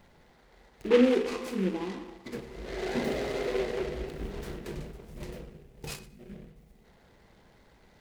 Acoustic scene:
elevator